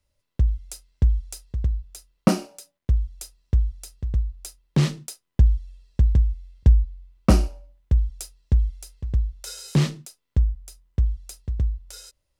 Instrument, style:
drum kit, funk